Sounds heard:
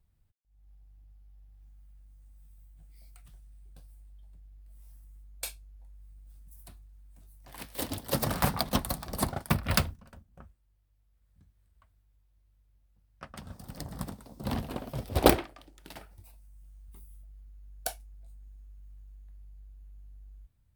door open close, light switch